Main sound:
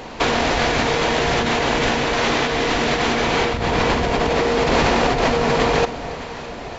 fan